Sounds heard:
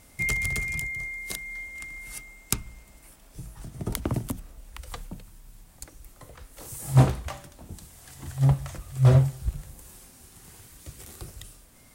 keyboard typing, phone ringing